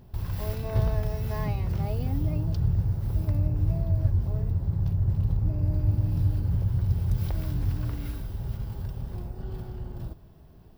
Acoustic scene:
car